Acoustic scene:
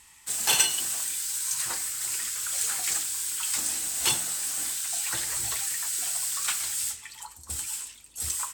kitchen